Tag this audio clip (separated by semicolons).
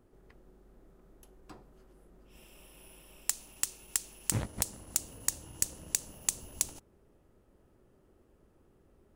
cooking; kitchen; domestic-sounds